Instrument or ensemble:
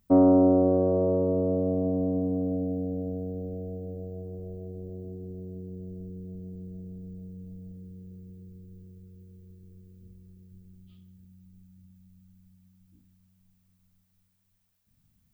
folk harp